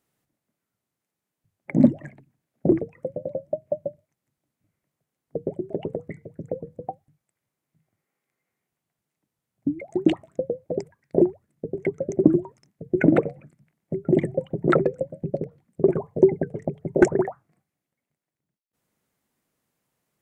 A hydrophone recording of air bubbles being blown through a Plastic tube underwater.Title denotes diameter of tube. DIY Panasonic WM-61A hydrophones > FEL battery pre-amp > Zoom H2 line-in.